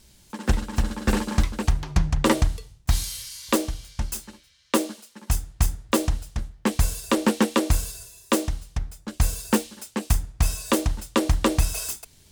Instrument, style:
drum kit, funk